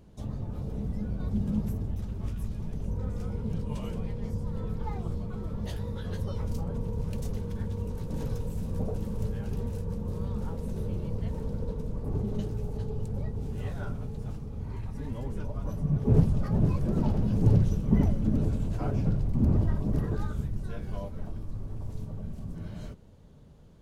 crowded train
A few minutes of a trainjourney on a fasttrain in Germany using the inside microphones of a Sony PCM-D50. Plenty of talk.